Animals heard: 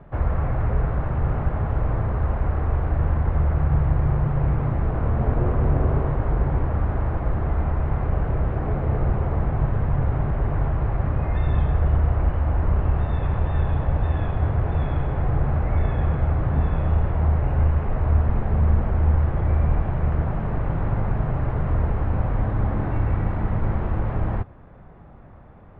Blue Jay